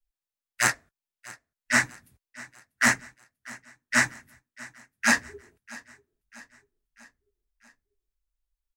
Toy Pig MM108
A cute toy pig recorded with a Canon SX 510HS in the most non professional environment possible.
I used a De-reverb, a De-noise toosl and some EQ.
animal, cute, funny, pig, piggy, toy